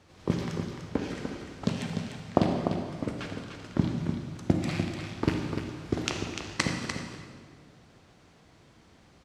concrete 17a boots walk
Walking on concrete: boots. Recorded with a ZOOM H2 in a basement of a house, normalized with Audacity.